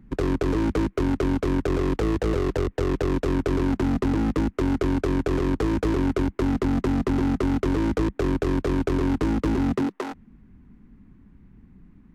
let the organ do the talking (blade style)
acid like remix of let the organ do the talking, recorded in ableton with sylenth synth
808, 909, ableton, acid, bass, bassline, electronic, groove, loop, organ, remix, sylenth, synth, synthesizer, synthsizer, technobalde